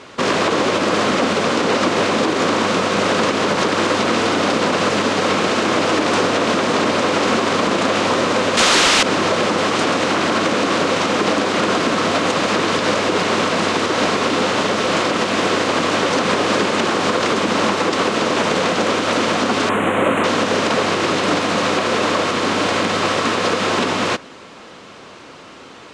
Shepherd's Hut Rain
Rain on the roof of a remote shepherd's hut
england, hut, location, rain, remote, roof, shepherd, shower